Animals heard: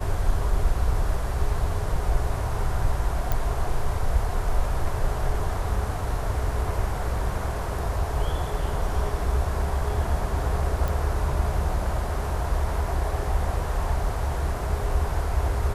Eastern Towhee